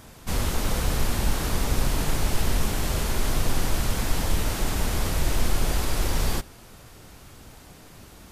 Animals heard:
Yellow-rumped Warbler